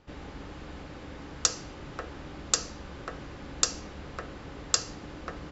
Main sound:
valve